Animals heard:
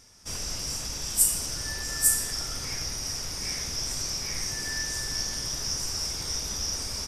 Collared Trogon, Gray Antbird, Long-winged Antwren